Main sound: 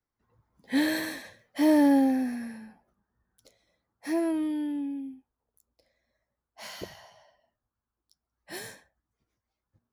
sigh